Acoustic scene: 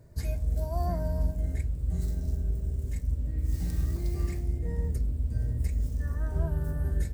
car